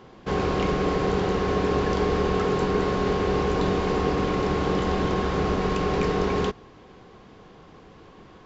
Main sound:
pump